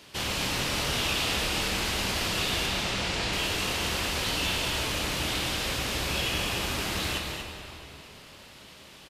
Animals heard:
Red-eyed Vireo